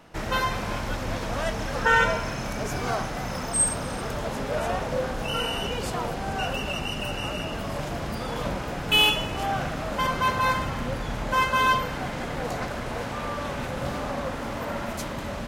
traffic medium Middle East tight intersection market entrance with throaty motorcycles whistle cop and horn honks2 more honks and cart wheel Gaza 2016
city, Middle